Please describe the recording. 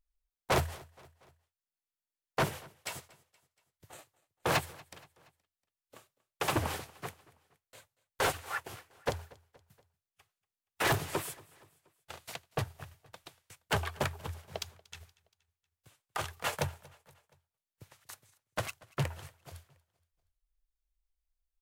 soft impact
sound made by dropping a hoody knotted and tightened into a ball being dropped on a couch, carpet floor and a pillow
dispose, drop, fabric, foley, garbage, ground, hit, impact, pillow, rubbish, soft, textile, thud